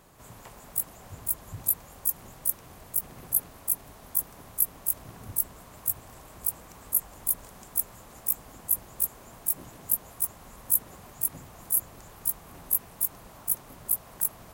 as opposed to japan, crickets in the austrian alps can become quite lonely
nature, austria, ambient, field-recording